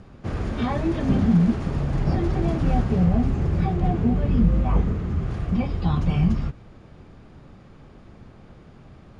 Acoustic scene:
bus